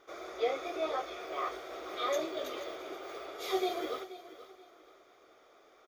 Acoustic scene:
bus